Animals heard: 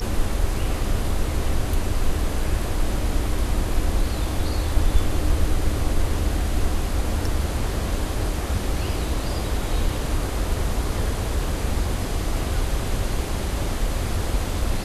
Veery